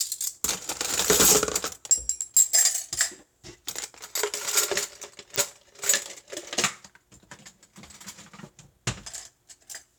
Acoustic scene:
kitchen